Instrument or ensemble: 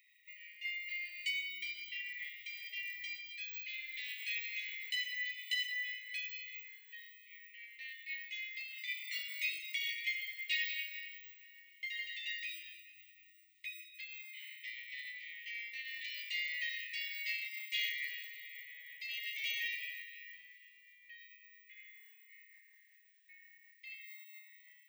solo piano